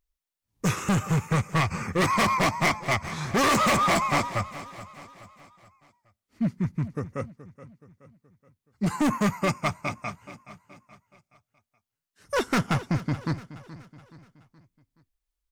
My stab at a maniacal bad guy laugh.
Rode NTG-3 inside of a fort made of bass traps.